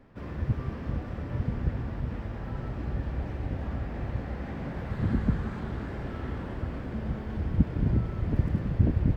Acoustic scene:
street